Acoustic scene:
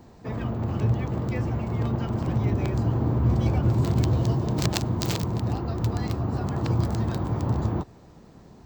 car